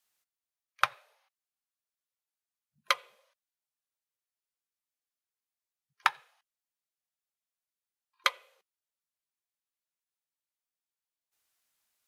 Hyacinthe light switch edited
light switch on/off